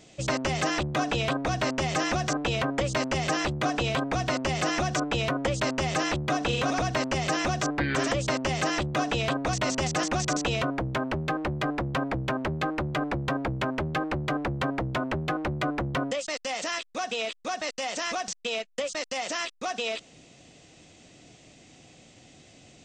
Tribute to Weasel Buster Tribe (kickbass without kick music with a sliced voice)